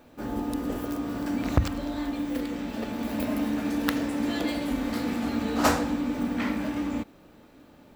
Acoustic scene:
cafe